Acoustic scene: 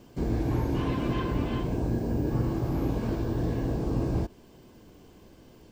elevator